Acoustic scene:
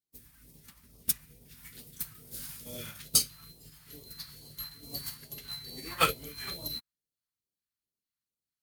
restaurant